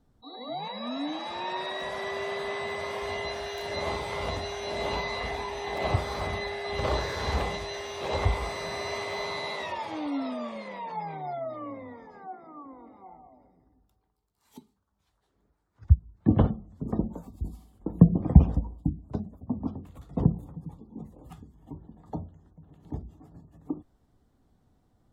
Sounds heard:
vacuum cleaner